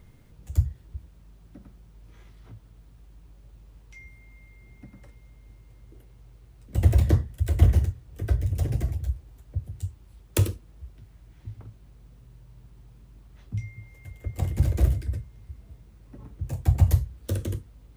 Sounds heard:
keyboard typing, phone ringing